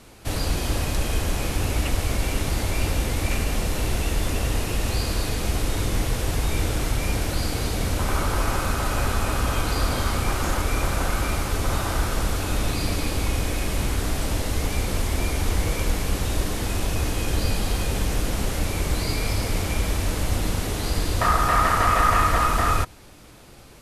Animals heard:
Yellow-bellied Sapsucker